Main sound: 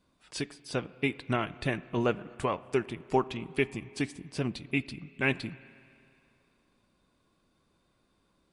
speech